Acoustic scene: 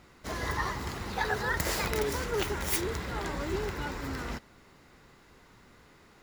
residential area